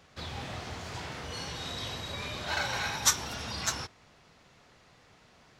saz birds3
Various birds calling, including Hyacinth Macaw, Sun Conure, Green Wood-hoopoe, Speckled Pigeon and various lorikeets and grackles.